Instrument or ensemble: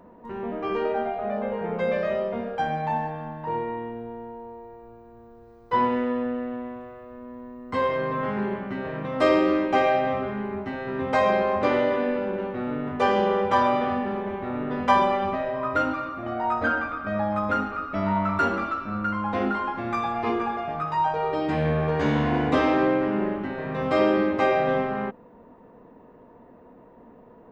solo piano